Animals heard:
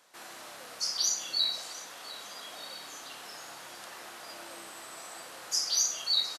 Orange-billed Nightingale-Thrush